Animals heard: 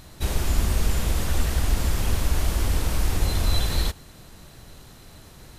Black-throated Blue Warbler, Blackburnian Warbler, Eastern Wood pewee